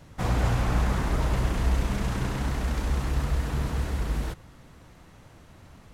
tata hungary roundabout with fountain 20080718
Summer Friday night in the city, cars going by, the fountain in the middle of the roundabout babbles. Recorded using Rode NT4 -> custom-built Green preamp -> M-Audio MicroTrack. Unprocessed.
babble, cars, city, fountain, friday, hungary, night, summer, tata